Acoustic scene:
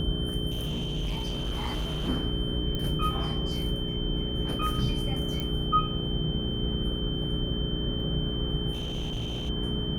elevator